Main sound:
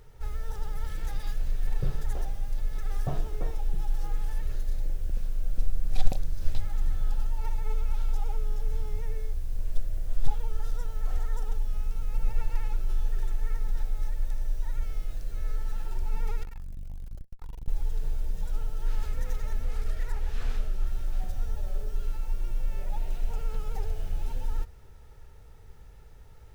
mosquito